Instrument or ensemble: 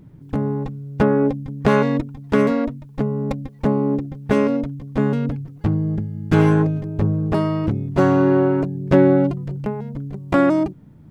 acoustic guitar